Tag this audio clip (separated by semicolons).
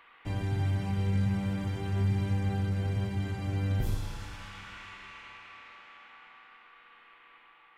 ambience; Ascension; atm; atmo; atmosphere; background; background-sound; drama; Gothic; King; normal; Throne